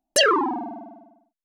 sonokids-omni-06
Part of my unfinished pack of sounds for Sonokids, a funny little synth sound dropping in pitch.
blip, digital, sonokids, synth